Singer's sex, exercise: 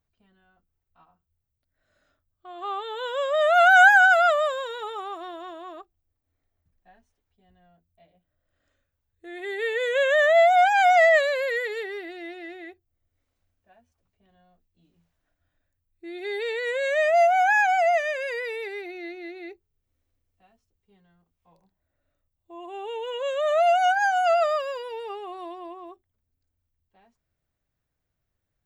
female, scales